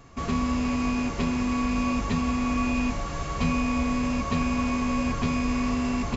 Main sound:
slide rail